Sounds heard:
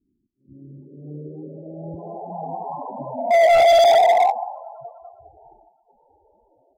car, motor vehicle (road), vehicle